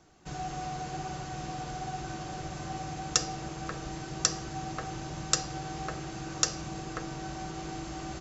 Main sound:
valve